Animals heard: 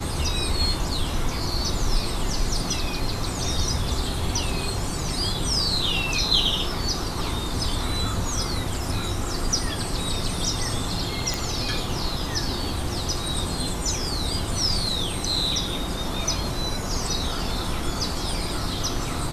Rufous-collared Sparrow